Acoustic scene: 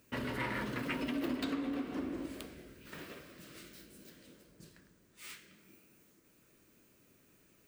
elevator